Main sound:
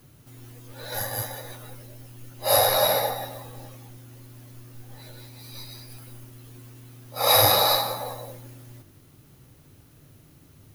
sigh